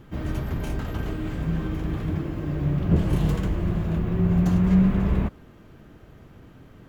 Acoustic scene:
bus